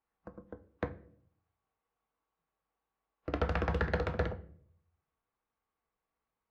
Hits on the table
Just me hitting the table.
bang, blow, hits